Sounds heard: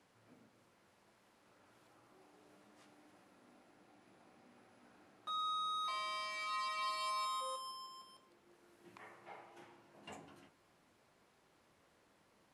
sliding door, door, domestic sounds and home sounds